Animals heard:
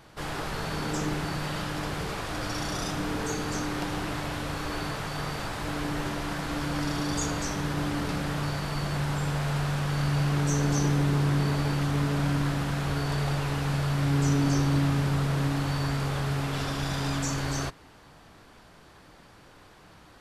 Rufous-capped Warbler